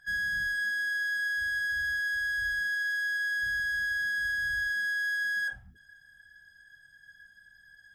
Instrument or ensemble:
renaissance organ